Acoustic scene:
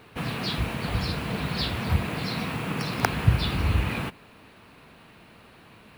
park